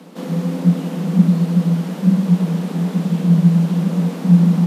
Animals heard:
Red-eyed Vireo